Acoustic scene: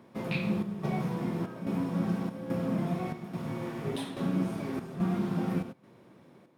cafe